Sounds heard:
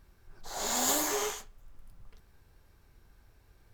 hiss, cat, domestic animals and pets, animal